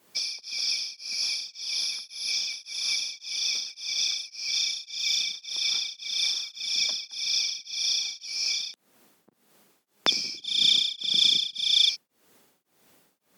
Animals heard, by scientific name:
Teleogryllus mitratus